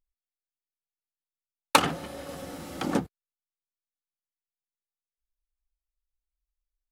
DVD Tray Open/Close